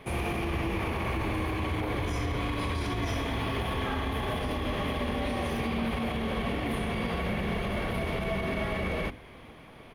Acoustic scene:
subway station